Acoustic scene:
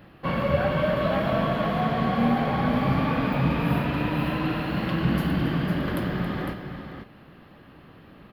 subway station